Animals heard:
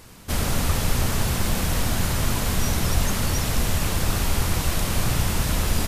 Black-throated Green Warbler, Brown Creeper